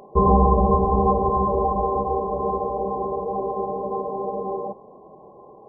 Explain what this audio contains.
KFA17 100BPM
A collection of pads and atmospheres created with an H4N Zoom Recorder and Ableton Live
calm, euphoric